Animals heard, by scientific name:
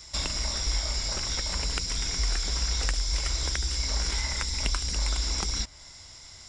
Boana albopunctata, Boana lundii, Dendropsophus cruzi